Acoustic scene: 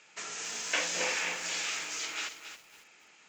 restroom